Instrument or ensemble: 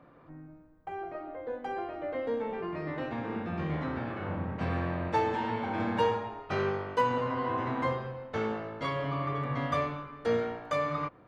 solo piano